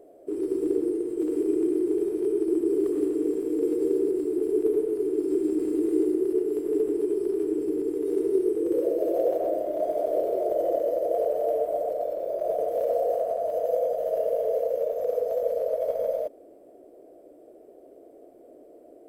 Picture the great cacophony of the 2001 intermission and the monolith sound, well there you go.